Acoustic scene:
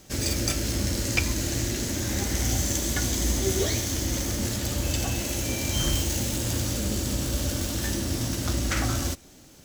crowded indoor